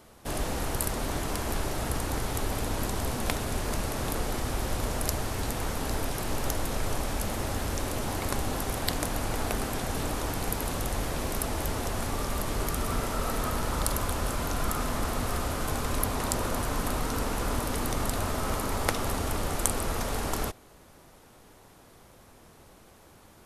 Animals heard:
Canada Goose